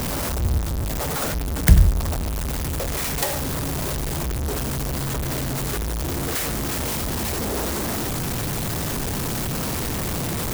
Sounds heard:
door open close, footsteps, light switch